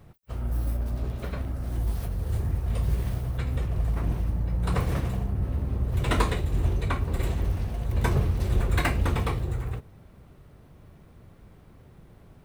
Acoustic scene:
bus